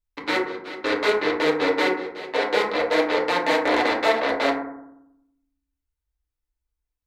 This is an emo type sound,at 160bpm
emo, synth, dance